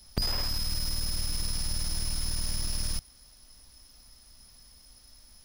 Electronic hum/buzz noises from the Mute Synth 2.
analogue, buzz, electronic, hum, Mute-Synth-2, Mute-Synth-II, noise